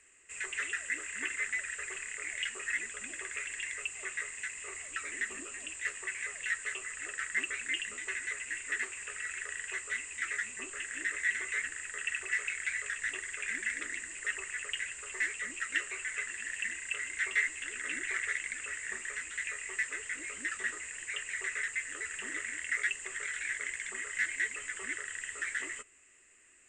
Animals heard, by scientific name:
Boana bischoffi, Boana faber, Leptodactylus latrans, Sphaenorhynchus surdus